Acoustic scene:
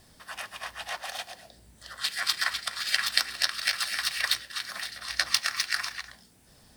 restroom